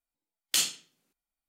Variation of the first pickaxe sound, less metallic, fuller and shorter at the end.